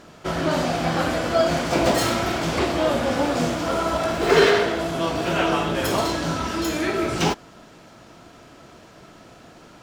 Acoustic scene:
cafe